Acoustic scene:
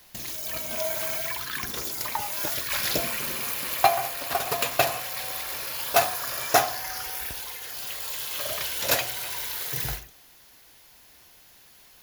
kitchen